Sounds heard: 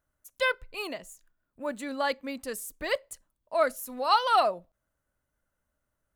female speech and woman speaking, yell, speech, human voice, shout